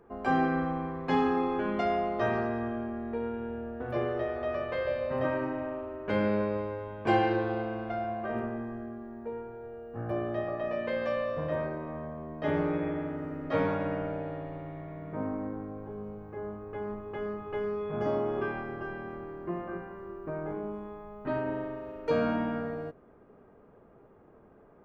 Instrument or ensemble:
solo piano